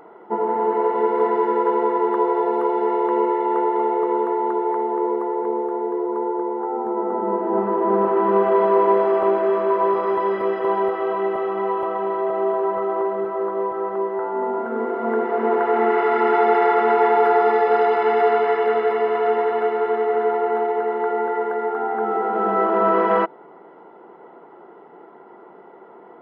atmo pad
Three pads combined.
Reason 9.
ambient, atmo, atmosphere, atmospheric, electronic, hypnotic, pad, secret